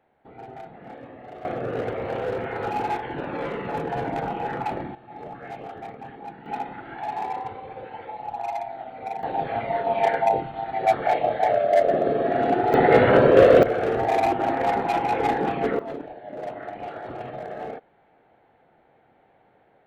jet fighter
alien jetThese Sounds were made by chaining a large number of plugins into a feedback loop between Brams laptop and mine. The sounds you hear
are produced entirely by the plugins inside the loop with no original sound sources involved.
alien, electronic, experimental, generative, jet, processed, sci-fi, sound-effect